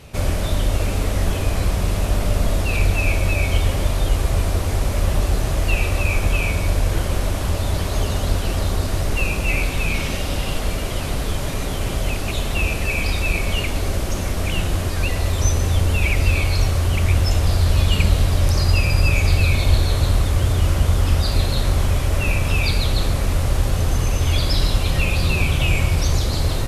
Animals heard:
American Goldfinch, Gray Catbird, Tufted Titmouse